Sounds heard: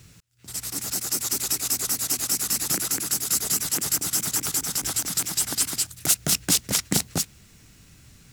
writing, domestic sounds and home sounds